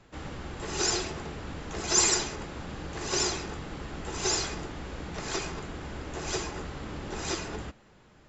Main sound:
slide rail